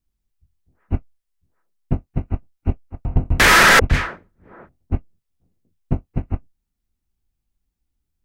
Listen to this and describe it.
Massive Loop -11
A four bar electronic loop at 120 bpm created with the Massive ensemble within Reaktor 5 from Native Instruments. A loop with an experimental industrial feel. Normalised and mastered using several plugins within Cubase SX.
electro, loop, electronic, industrial, rhythmic, 120bpm